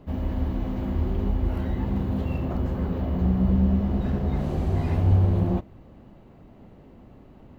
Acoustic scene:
bus